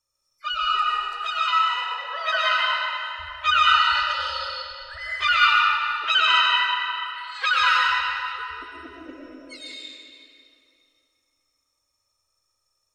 Seagulls recorded at Fort Taber, New Bedford, MA